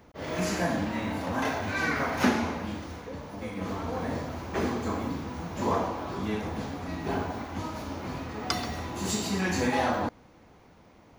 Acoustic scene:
crowded indoor